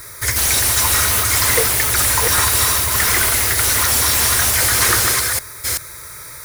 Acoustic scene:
kitchen